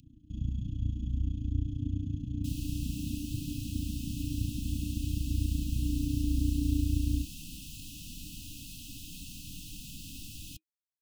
horror atmosphere background
Horror background atmosphere with gentle cinematic violin-like layer.